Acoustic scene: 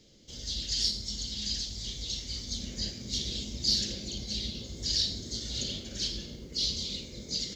park